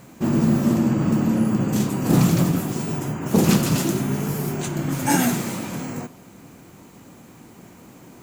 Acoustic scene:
bus